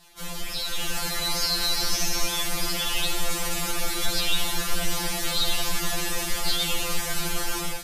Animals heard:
Black-throated Blue Warbler, Red-eyed Vireo